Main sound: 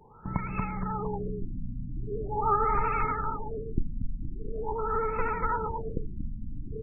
mosquito